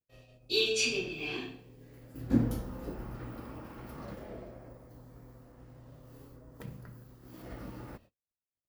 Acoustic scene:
elevator